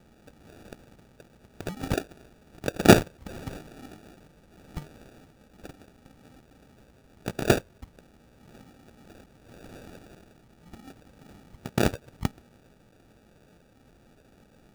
Water, Drinking, Swallow